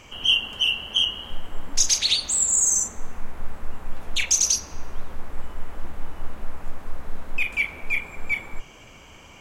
Recording of a Song Thrush (Turdus philomelos)on a Saturday evening in March in Perthshire/Scotland at the edge of a forest. AT3031 microphones, Shure FP-24 preamp into Olympus LS-10 recorder.